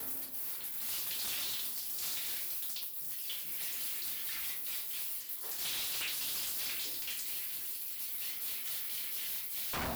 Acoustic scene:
restroom